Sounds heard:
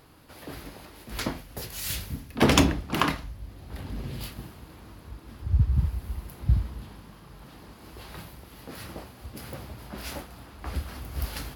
footsteps, window open close